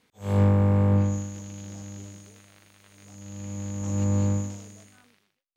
Radio Low Buzz 1
some "natural" and due to hardware used radio interferences